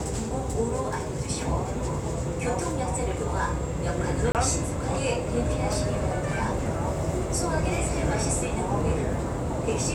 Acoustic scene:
subway